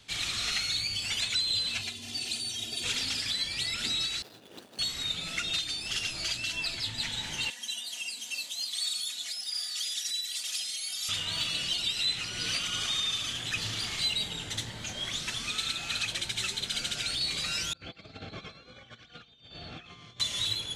birdsInTree mexico
gathering of uncountable birds in one tree in the village of pochutla, oaxaca, mexico
field-recording, ambient, mexico, binaural, nature